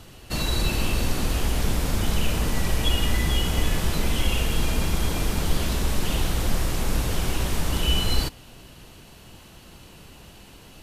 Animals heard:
Hermit Thrush, Red-eyed Vireo